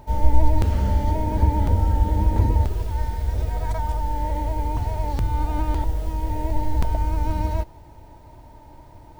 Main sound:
mosquito